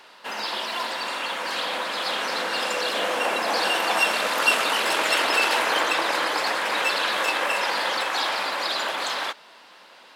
Alanis - Town Hall Square - Plaza del Ayuntamiento
Date: 23rd Feb 2013
This is the sound of the Town Hall Square in Alanis (Sevilla, Spain) in a cold but sunny winter morning. There are lots of birds singing in some shrubs. Two old ladies talk in the background.
Gear: Zoom H4N, windscreen
Fecha: 23 de febrero de 2013
Este es el sonido de la Plaza del Ayuntamiento en Alanís (Sevilla, España) una mañana de invierno fría, aunque soleada. Hay muchos pájaros cantando en unos arbustos. Dos señoras hablan en el fondo.
Equipo: Zoom H4N, antiviento
Alanis, Espana, Sevilla, Seville, Spain, field-recording, grabacion-de-campo, naturaleza, nature, paisaje, pajaros, plaza, pueblo, soundscape, square, village